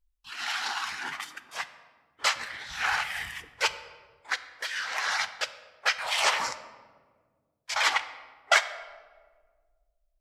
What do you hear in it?
189232 starvolt shuffling-2-rear (Live Volume)
concrete-scrapes, foot-scrapes, shoe-scuffs, shuffling